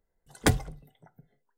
Smacking a water bottle.